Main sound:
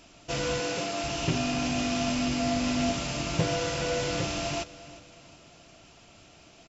slide rail